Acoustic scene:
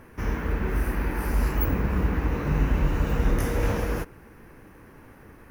elevator